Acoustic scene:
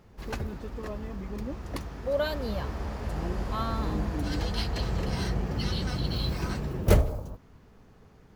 car